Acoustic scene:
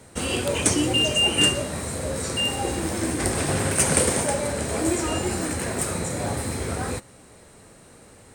subway station